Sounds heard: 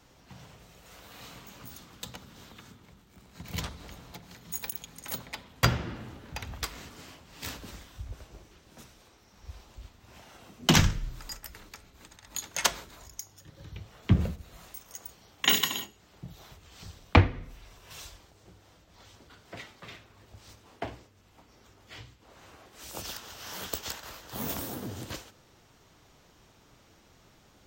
door open close, footsteps, keychain, wardrobe drawer open close